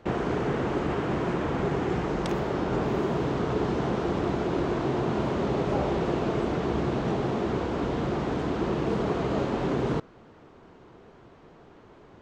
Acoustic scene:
subway